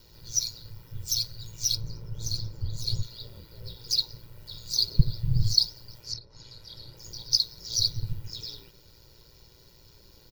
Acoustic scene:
park